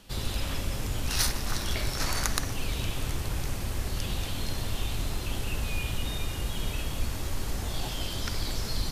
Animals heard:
Black-throated Green Warbler, Hermit Thrush, Ovenbird, Red-eyed Vireo